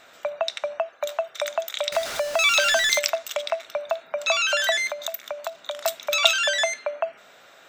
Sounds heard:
bell ringing, keychain, phone ringing